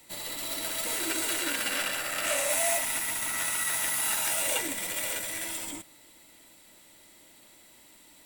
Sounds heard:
sawing, tools